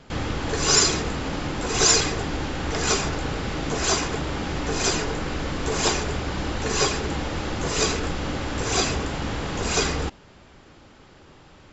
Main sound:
slide rail